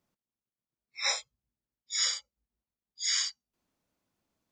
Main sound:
sniff